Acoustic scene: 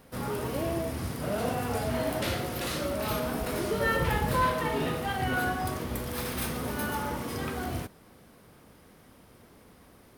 restaurant